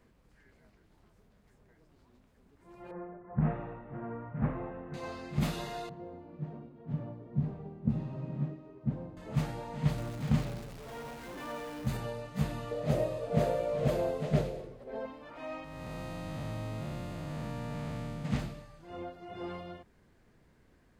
VOC 220925-2129-2 FR FrenchNationalAnthem
French National Anthem performed by the Official French Republic Marching Band.
In the city of Rueil-Malmaison (near Paris, France), every 3 or 4 years, Emperor Napoleon, who was an important people in French History, is celebrated.
For this special event, the very famous Official French Republic Marching Band (called Fanfare de La Garde républicaine), performs the French National Anthem (titled La Marseillaise) during a free concert held in the park just in front of Château de Malmaison (Malmaison Castle). In the background, some voices of people watching, and enthusiastic applauses at the end, of course !
Recorded in September 2022 with an Olympus LS-100 (internal microphones).
Fade in/out applied in Audacity.
ambience, anthem, applauses, atmosphere, brass, brass-band, concert, crowd, drums, Fanfare-de-la-Garde-Republicaine, field-recording, France, French, French-Republic, history, lively, marching-band, military, music, national, official, outdoor, people, Rueil-Malmaison, soundscape, traditional, voices, woodwinds